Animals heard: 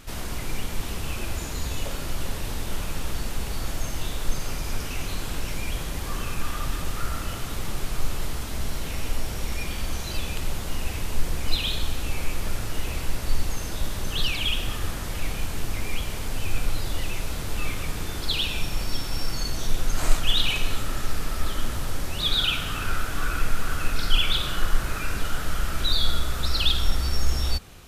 American Crow, American Robin, Black-throated Green Warbler, Blue-headed Vireo, Red-eyed Vireo, Song Sparrow